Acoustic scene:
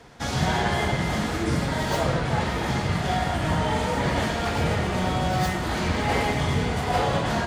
restaurant